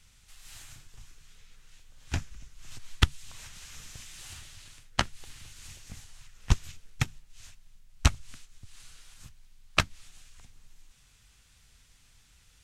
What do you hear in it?
Grabbing at someone wearing a cotton shirt.